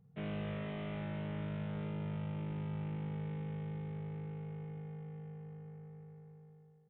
G#2 Power Chord Open